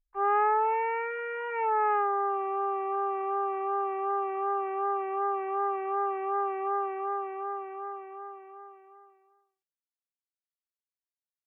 Cry-synth-dry
falling-synth, Synth